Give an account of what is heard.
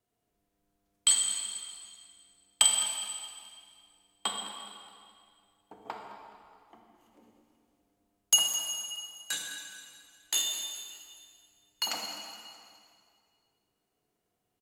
Recoreded with Zoom H6 XY Mic. Edited in Pro Tools.
Shot glass hits objects on a shelf.
dishes, hit